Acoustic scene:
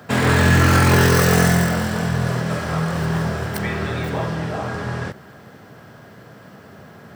residential area